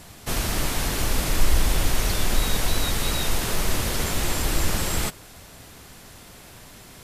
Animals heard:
Golden-crowned Kinglet, Mountain Chickadee